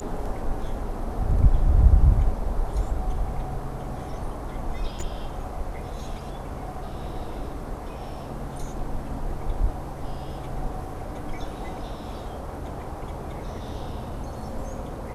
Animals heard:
Common Grackle, Red-winged Blackbird, unidentified bird